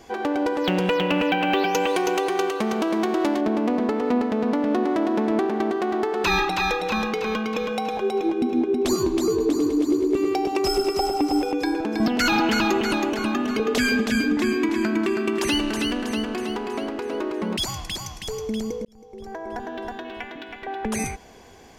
1 minute 06 second reel from my track “The Clock Sleeps” from my album Mechanisms 2. This reel has 4 splices.